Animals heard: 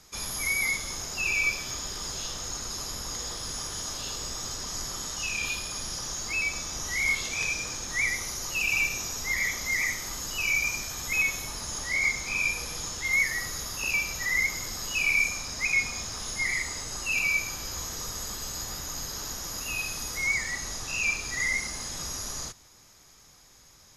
Hauxwell's Thrush